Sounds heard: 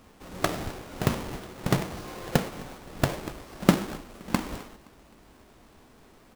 walk and footsteps, siren, alarm